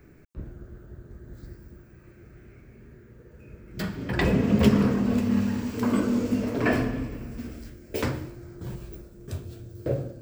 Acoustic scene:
elevator